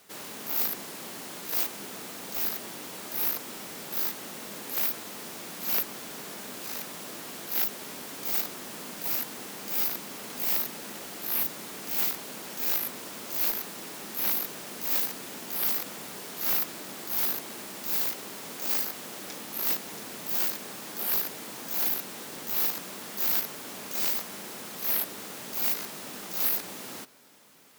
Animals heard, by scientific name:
Pseudosubria bispinosa